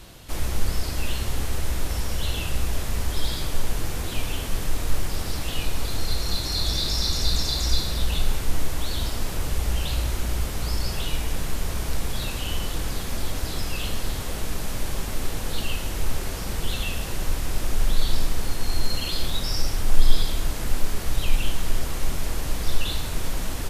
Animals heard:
Black-throated Green Warbler, Ovenbird, Red-eyed Vireo